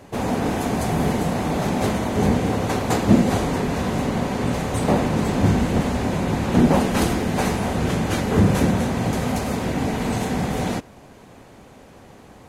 5 minutes of noises recorded late in the evening in a car vestibule of a suburban train near Moscow, Russia. Tascam DR-05 has been used for recording. Killed frequencies above 19kHz (DR-05 appears to have a nasty noisy peak somewhere above it), and boosted side channel a bit. Enjoy, and don't forget to comment.
field-recording, late-night, inside-train, car-vestibule, suburbs, suburban-train, train